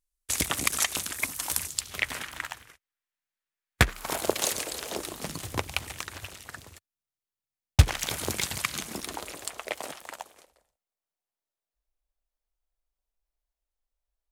Foley Impact Stones Strong Debris Stereo DS
Impact on Stone (x3) - Strong with debris.
Gears: Zoom H5 - Tascam DR05 - Rode NTG4+
dr05, rode